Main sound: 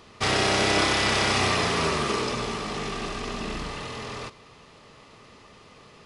car